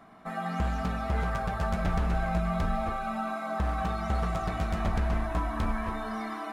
Content warning
Cinematic ambient recording. All footage made on cubase 10.5 DAW. For the recording I used samples and loops with 10.5 cubase, I used HALion Sonic SE. Regards, Bart.
ambience, ambient, anxious, atmo, atmos, atmosphere, background, background-sound, cinematic, dramatic, sinister, suspense